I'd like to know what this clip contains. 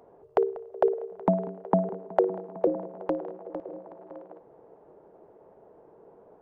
bleeps and bloops made with reaktor and ableton live, many variatons, to be used in motion pictures or deep experimental music.